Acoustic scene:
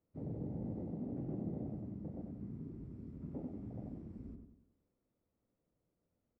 subway